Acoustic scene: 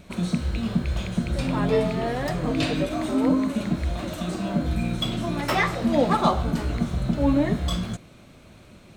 crowded indoor